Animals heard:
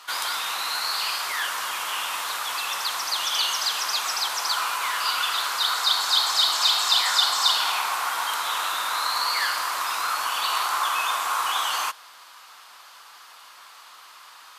Black-throated Blue Warbler, Eastern Wood pewee, Ovenbird, Red-eyed Vireo, Scarlet Tanager, Veery